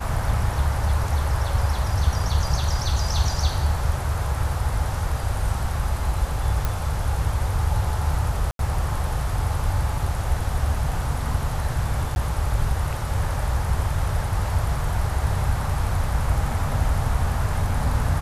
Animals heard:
Ovenbird